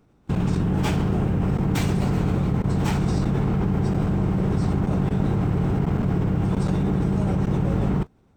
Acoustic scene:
bus